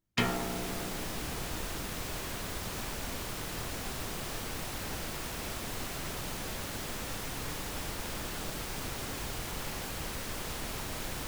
Tiny little piano bits of piano recordings